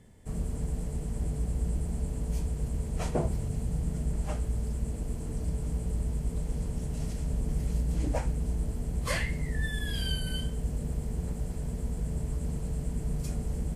Squirrels, birds and lizards battle for territory and bragging rights on my patio.
bark, chirp, field-recording, squirrel